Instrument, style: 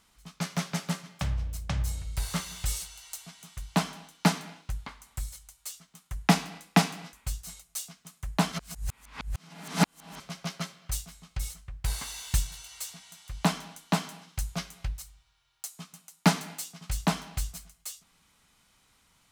drum kit, funk